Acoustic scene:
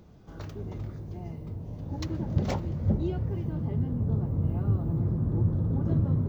car